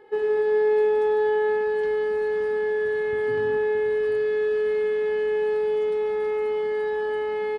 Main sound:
siren